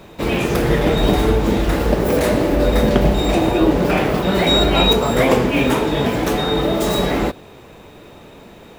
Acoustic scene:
subway station